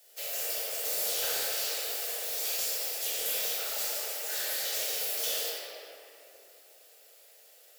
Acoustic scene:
restroom